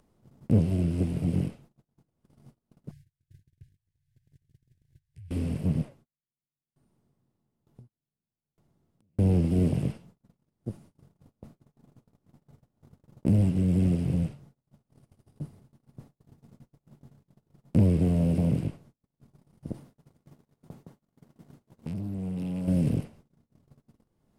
Mono recording of my elderly cat snoring.